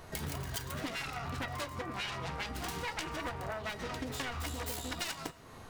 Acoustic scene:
crowded indoor